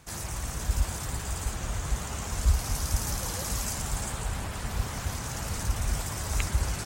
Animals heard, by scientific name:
Chorthippus biguttulus